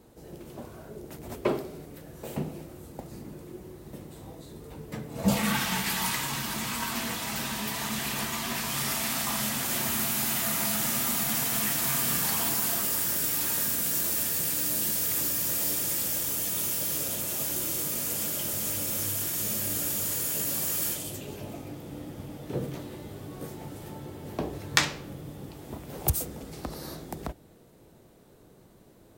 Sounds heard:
footsteps, running water, toilet flushing